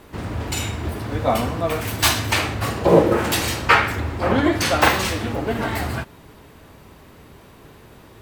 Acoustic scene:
restaurant